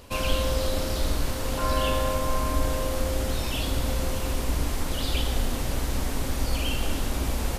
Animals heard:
Ovenbird, Red-eyed Vireo